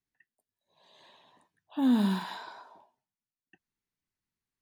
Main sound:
sigh